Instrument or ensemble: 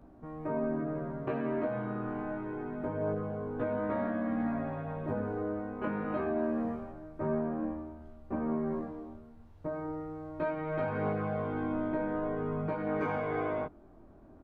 solo piano